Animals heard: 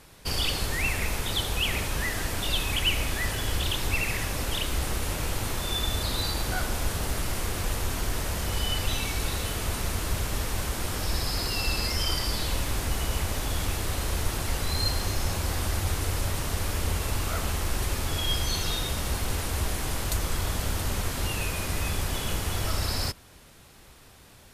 Black-headed Grosbeak, Common Raven, Hermit Thrush, Orange-crowned Warbler